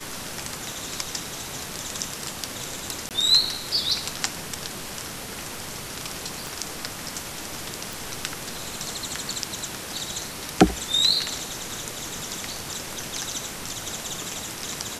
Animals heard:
Hawaii Akepa, Iiwi, Warbling White-eye